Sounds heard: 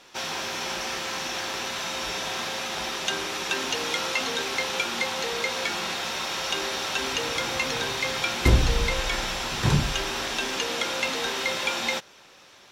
phone ringing, vacuum cleaner, window open close